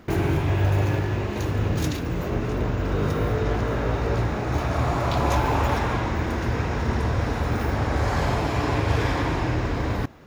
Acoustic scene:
street